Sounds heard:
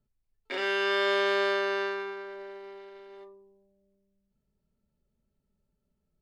bowed string instrument, musical instrument, music